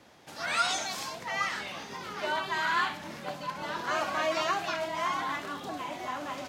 Thailand Bangkok crowd ext schoolchildren schoolyard or quiet street
Bangkok, crowd, ext, field, quiet, recording, schoolchildren, schoolyard, street, Thailand